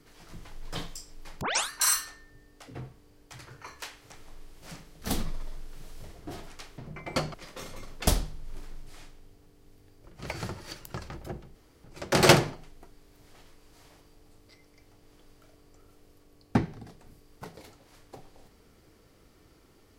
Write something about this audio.
STE-010 cooking espresso
preparing a brikka espresso cooker and putting it on an electric stove. moving around in the kitchen, taking a porcelain cup from the board, putting it on the toaster for pre-heating. recorded with zoom h2. no postproduction.
coffee, cooker, water, kitchen, dripping, preparation